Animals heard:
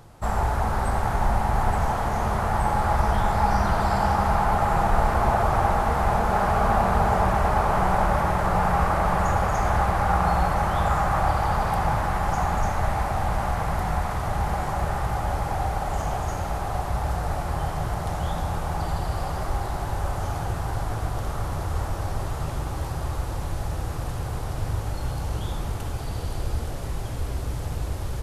Eastern Towhee, unidentified bird